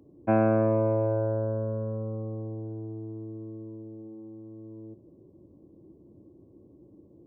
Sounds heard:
acoustic guitar, guitar, plucked string instrument, musical instrument, music